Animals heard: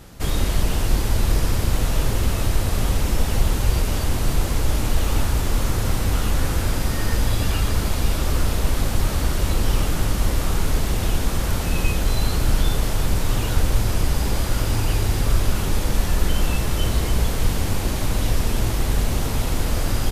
Dark-eyed Junco, Hermit Thrush, Red-eyed Vireo